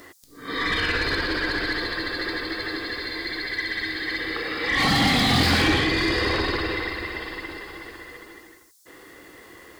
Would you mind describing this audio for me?
Beast Roar lvl3
Monster, beast, demon, growl, lion, roar, voice